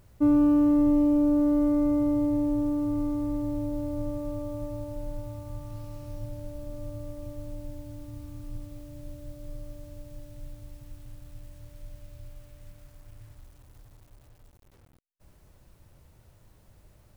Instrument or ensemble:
grand piano